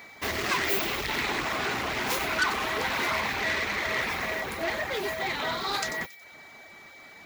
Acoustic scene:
residential area